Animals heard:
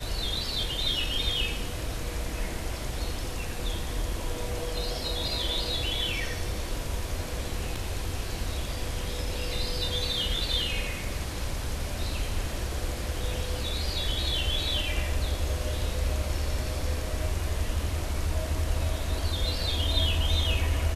Veery